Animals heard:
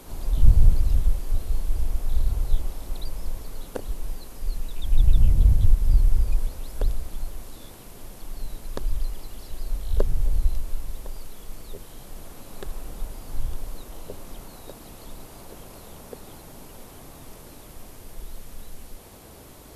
Eurasian Skylark